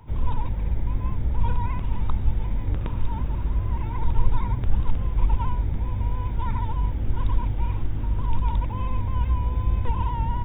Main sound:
mosquito